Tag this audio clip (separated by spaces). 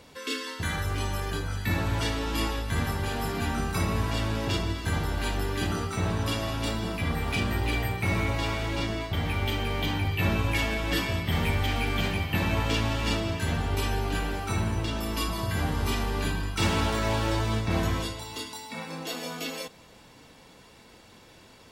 Modern score Soundtracks Classical Movie Ambient Games Gothic Instrumental